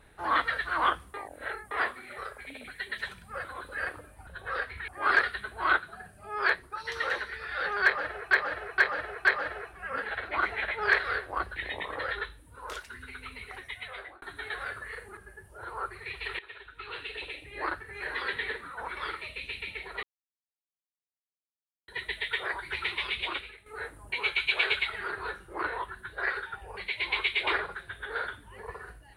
concert of frogs in a pond